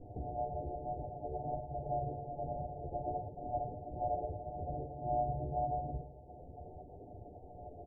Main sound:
valve